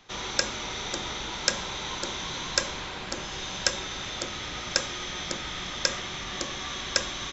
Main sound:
valve